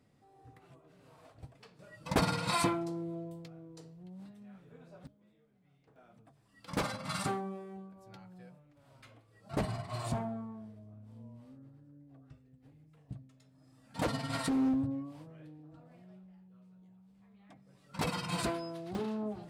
Constant Strum of Intonarumori
futuristic, intonarumori, load, turning